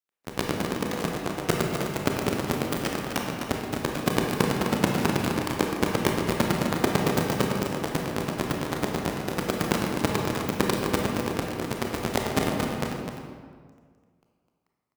A record crackle I built in Audacity. The year and rpm are in the file name.